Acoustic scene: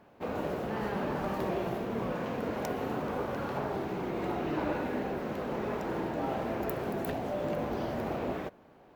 crowded indoor